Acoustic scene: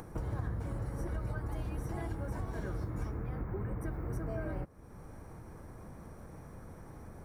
car